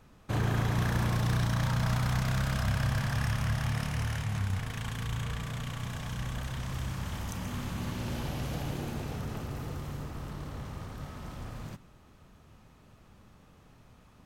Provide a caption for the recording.
front loader truck with container drive by in reverse +pickup trucks follow